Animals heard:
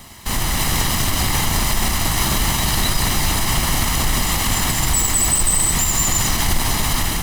Golden-crowned Kinglet, Yellow-rumped Warbler